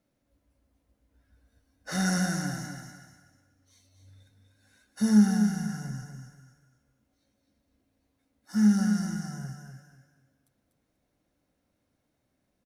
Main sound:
sigh